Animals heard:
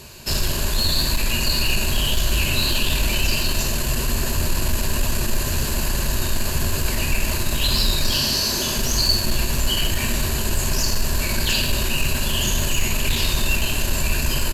Black-throated Blue Warbler, Red-eyed Vireo, Scarlet Tanager